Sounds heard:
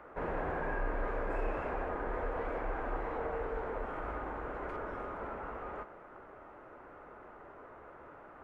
subway and metro and underground, rail transport, vehicle